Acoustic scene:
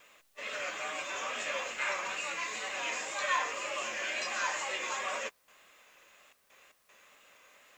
crowded indoor